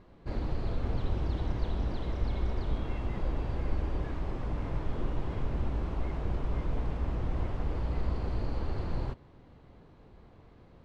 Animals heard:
Black-throated Blue Warbler, Hermit Thrush, Ovenbird, Pine Warbler, Red-breasted Nuthatch